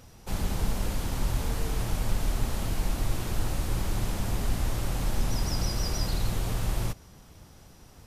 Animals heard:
Yellow-rumped Warbler